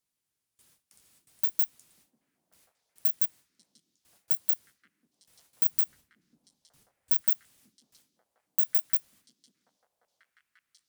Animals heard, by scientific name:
Poecilimon zimmeri